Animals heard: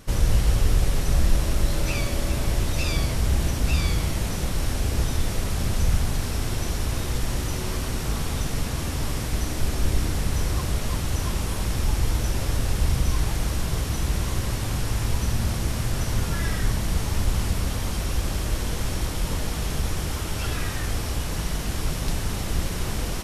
Brown Jay, Long-tailed Manakin